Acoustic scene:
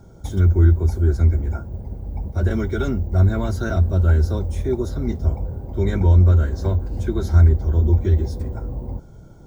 car